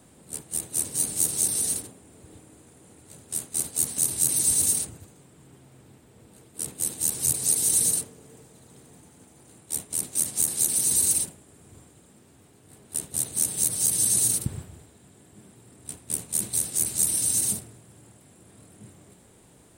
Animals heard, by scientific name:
Chorthippus dorsatus